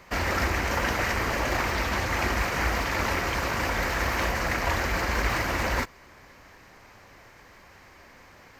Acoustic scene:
park